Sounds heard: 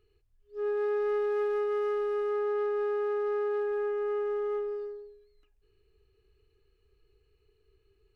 wind instrument and woodwind instrument, musical instrument, music